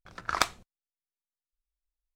A S&W; 9mm Being Holstered.